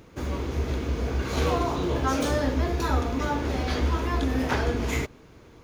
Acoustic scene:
restaurant